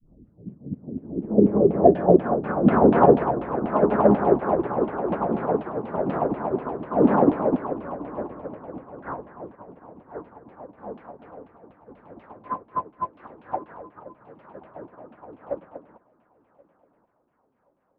steel factory010
Unprocessed stereo recording in a steel factory.
industrial, noise